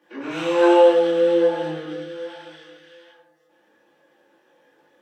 Created entirely in cool edit in response to friendly dragon post using my voice a cat and some processing.
cat, dragon, voice, animal, processed